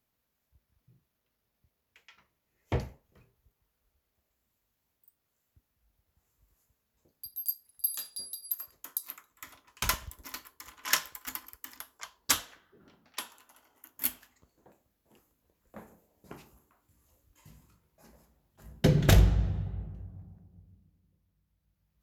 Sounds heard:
door open close, footsteps, keychain, wardrobe drawer open close